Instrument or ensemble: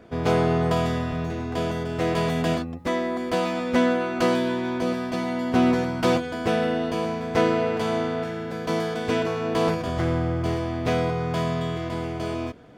acoustic guitar